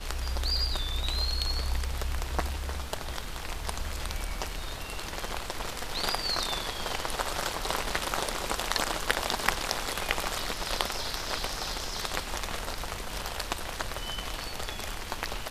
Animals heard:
Eastern Wood pewee, Hermit Thrush, Ovenbird